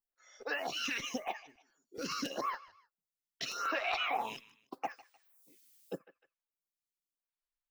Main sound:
cough